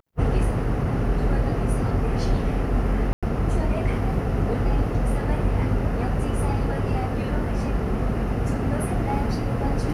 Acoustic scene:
subway